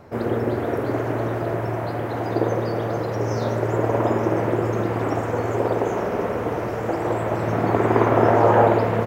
20160610 passing.copter.forest
Helicopter makes two passes, forest ambiance in background. Sennheiser MKH 60 + MKH 30 into Tascam DR-60D MkII recorder. Decoded to mid-side stereo with free Voxengo VST plugin